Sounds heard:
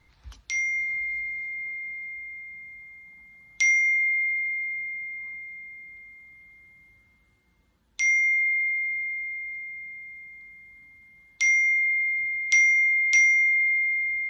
phone ringing